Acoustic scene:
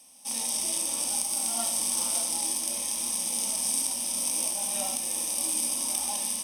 restaurant